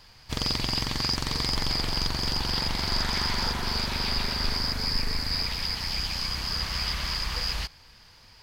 Nighttime Activities - (Pentalofos-Salonika) 21:44 30.04.12
Nighttime activities from crickets, frogs, barking dogs, birds, vehicles, trafic noise, passing trains all in one!
I made this recording with Zoom Handy Recorder at Galikos river near the old road to Kilkis in Pentalofos, Salonika. I used Adobe Audition CS5.5 for sound data enhance.
Barking-Dogs, Crickets, Dogs, Environment, Frogs, Greece, Passing-Trains, Trains, Vehicles